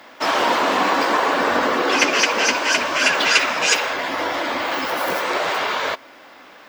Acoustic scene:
park